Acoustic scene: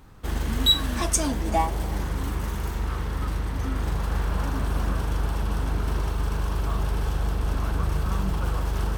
bus